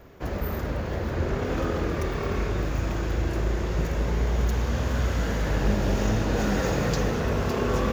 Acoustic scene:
residential area